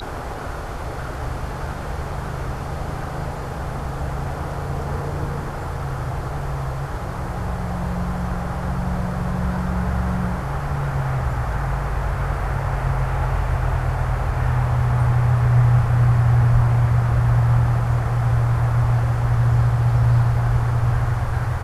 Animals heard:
American Crow